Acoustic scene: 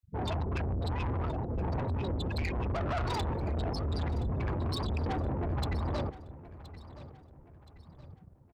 park